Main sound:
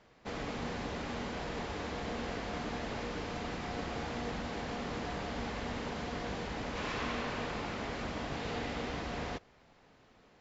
fan